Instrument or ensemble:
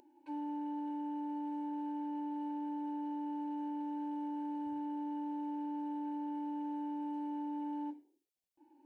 renaissance organ